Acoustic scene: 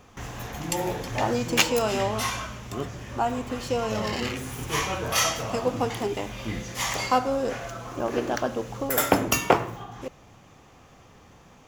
restaurant